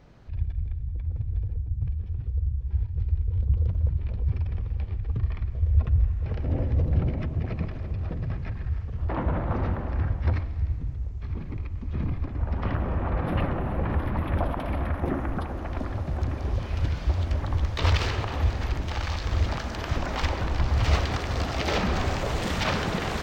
Foley recording of a collapsing tower. This sound is a mix of: [plaster panels, falling gravel and bricks] for debris, [large sheets of aluminium / plastic], for heavy wind and sub bass. This sound has been used during a 97 meters high video projection on the surface of the Asinelli tower, in Bologna (Italy), October 10th 2009. The source sounds have been recorded in a large warehouse using AKG C-480 B + AKG CK 69-ULS capsules, Audio Technica AE3000 and AKG C-1000 microphones. Digital delay and reverberation was added. Recordings were made by Fabrizio Cabitza with the help of Salvatore Nobile. Mix and sound design by Pier Luigi Rocca. Hardware equipment: MacBook Pro and an RME Fireface 400 card. Software: Ableton Live.